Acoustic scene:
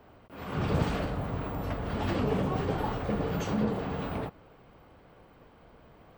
bus